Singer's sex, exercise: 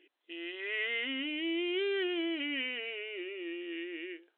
male, scales